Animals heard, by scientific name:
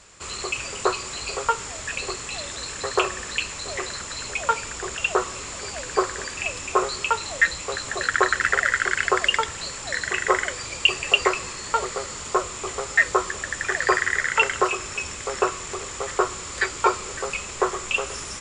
Boana bischoffi, Boana faber, Boana leptolineata, Dendropsophus minutus, Elachistocleis bicolor, Physalaemus cuvieri, Sphaenorhynchus surdus